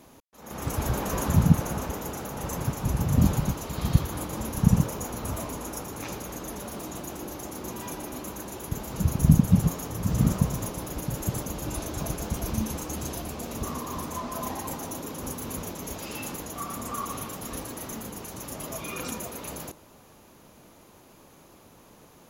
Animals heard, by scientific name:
Tettigonia viridissima